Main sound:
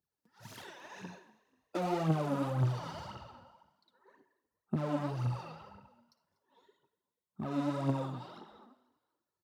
sigh